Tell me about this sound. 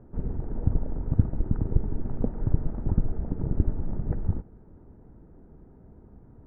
Lava Loop 3
A slowed down and heavily edited recording of a chemical boiling I recorded in my chemistry class. Sounds like a large reservoir of magma, so it be suitable in a volcano setting. Loops perfectly.
Recorded with a Zoom H4n Pro on 08/05/2019.
Edited in Audacity